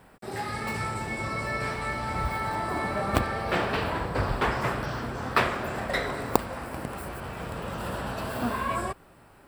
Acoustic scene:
cafe